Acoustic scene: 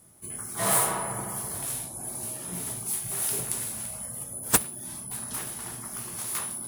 elevator